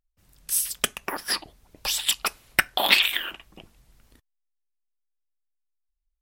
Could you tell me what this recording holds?
SquelchyEwok1 4b 135bpm
Beatbox creative sounds / loop
4 bar @ 135bpm
beatbox, creative, dare-19, loop